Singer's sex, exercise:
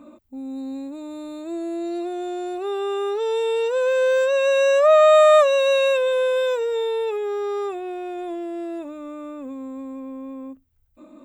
female, scales